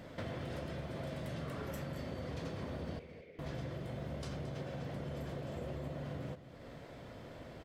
Elevator university2
Lomonosov Moscow State University
inside, open, close, russia, opening, machine, elevator